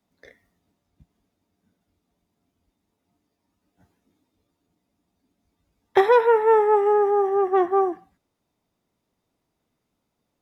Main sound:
laughter